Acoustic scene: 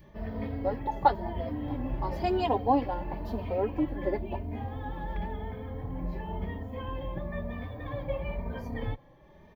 car